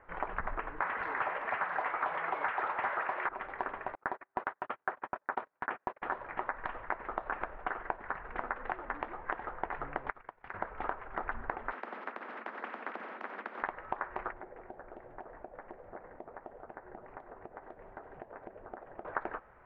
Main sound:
clapping